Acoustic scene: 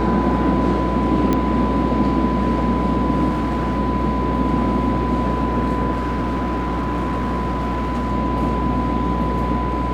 subway station